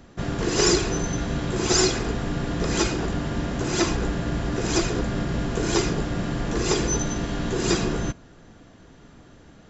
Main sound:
slide rail